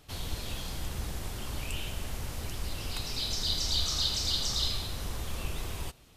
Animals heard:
American Robin, Great Crested Flycatcher, Ovenbird, Red-eyed Vireo